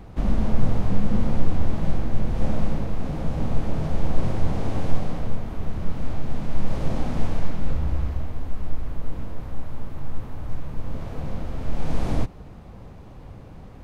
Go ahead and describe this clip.
Wind blowing gusting through french castle tower
High winds blowing through a turret at the top of a castle.
Recorded from the top turret of the Citadel at Sisteron France
air, Astbury, blow, blowing, blowing-wind, breeze, castle-turret-wind, draft, France, gale, gust, gusts, howling, mistral, nature, storm, strong, trees, wafting, weather, wind, windy, zephyr